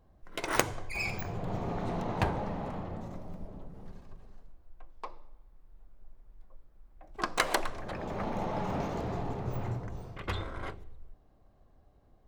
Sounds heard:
sliding door, door, domestic sounds and home sounds